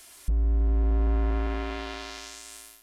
Logotype, Raw Intro Outro, Trailer 01
Logotype / Raw Intro Outro / Trailer
This sound can for example be used for logos / logotypes in videos, for example tutorials, or why not for example use this sound in a documentary about someone who had a tough life; maybe an MMA-fighter telling about his hardships as a youngster in the streets? - you name it!
If you enjoyed the sound, please STAR, COMMENT, SPREAD THE WORD!🗣 It really helps!